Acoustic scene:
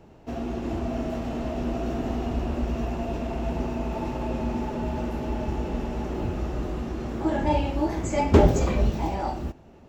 subway